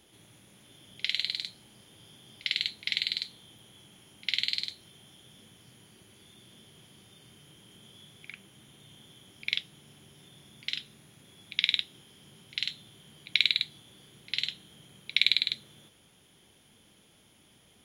asian frog
I was recorded this sample in Thailand, Koh Samui, Mae Nam, 24 November 2010;
Recorded with ZOOM H4N;
asia, bugs, crack, crunch, field-recording, forest, frogs, jungle, nature, night, thailand